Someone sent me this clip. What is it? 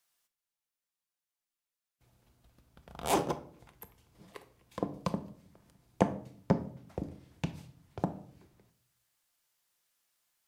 High-heeled shoe heavy weight